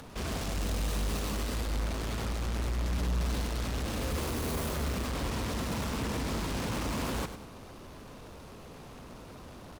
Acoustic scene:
street